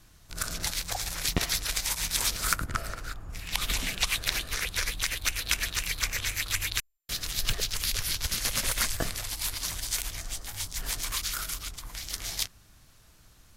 Recorded in 2004 in Thailand with a microphone on minidisc